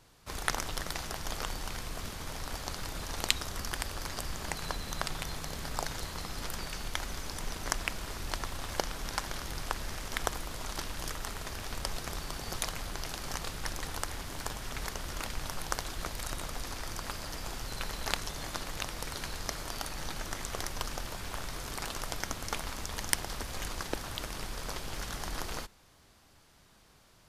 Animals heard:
Black-throated Green Warbler, Winter Wren